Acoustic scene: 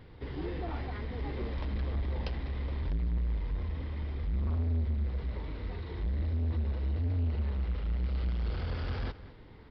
residential area